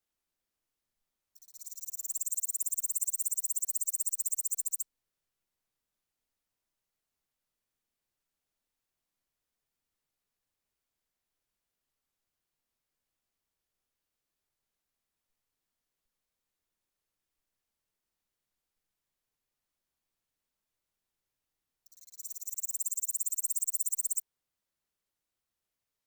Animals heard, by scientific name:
Pholidoptera littoralis